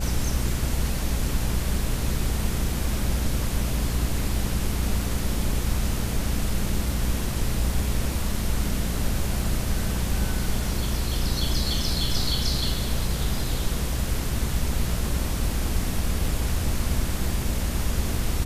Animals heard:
Blackburnian Warbler, Ovenbird